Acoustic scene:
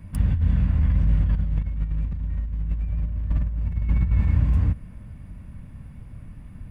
bus